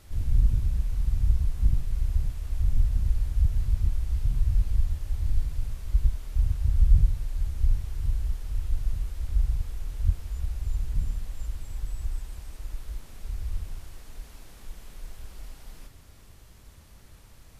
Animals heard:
Golden-crowned Kinglet